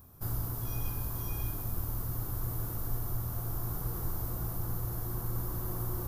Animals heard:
Blue Jay, Yellow-rumped Warbler